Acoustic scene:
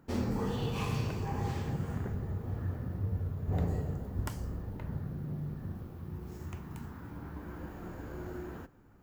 elevator